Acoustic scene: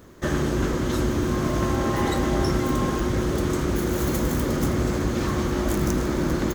subway